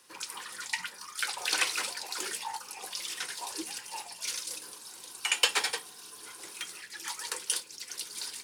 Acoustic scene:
kitchen